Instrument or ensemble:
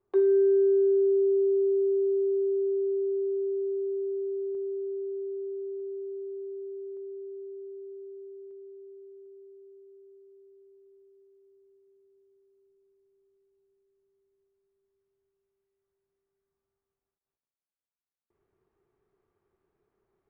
vibraphone